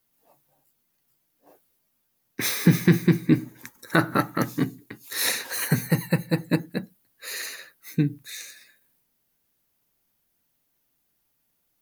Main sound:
laughter